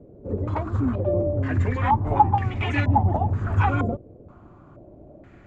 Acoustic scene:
car